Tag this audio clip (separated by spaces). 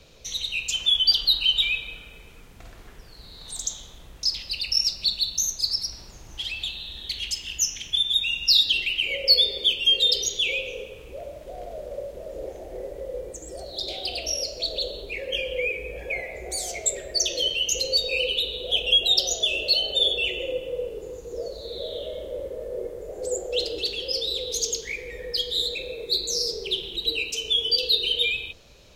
flickr blackcap wind field-recording birdsong